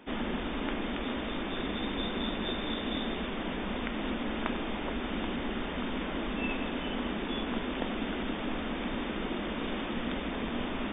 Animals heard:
Hermit Thrush, Ovenbird